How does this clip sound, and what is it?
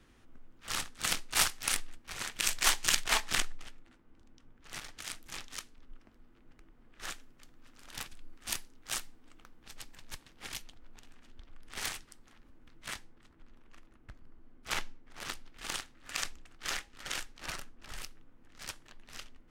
Me doing a quick solve of a 10x10x10 Cube
Rubikscube, Click, Rubiks, Cube, Puzzel, Crunch